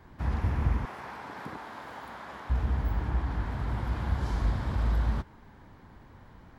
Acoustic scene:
street